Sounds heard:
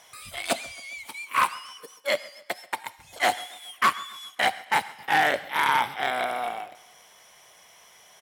cough, respiratory sounds